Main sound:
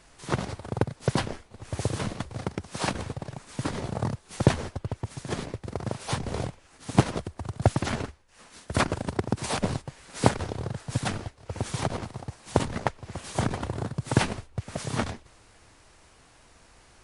footsteps